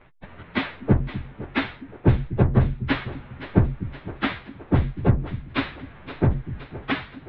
Hip hop drum loop made using Reaper DAW and Cerebrum Vsti.